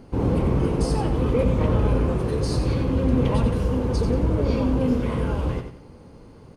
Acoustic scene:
subway